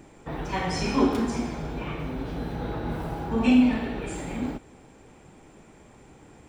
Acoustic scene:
subway station